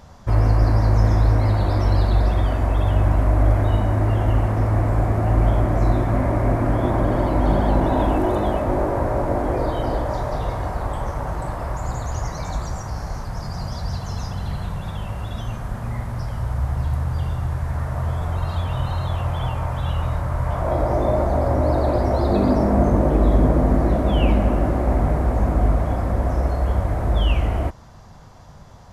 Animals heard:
Blue-winged Warbler, Chestnut-sided Warbler, Common Yellowthroat, Veery, Yellow Warbler